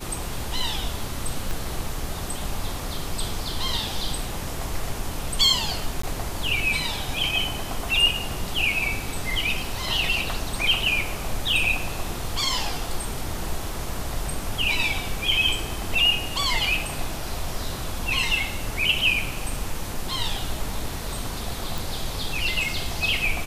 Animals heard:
American Robin, Ovenbird, Red-eyed Vireo, Yellow-bellied Sapsucker, Yellow-rumped Warbler